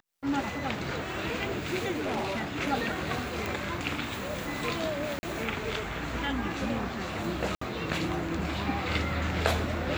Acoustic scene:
park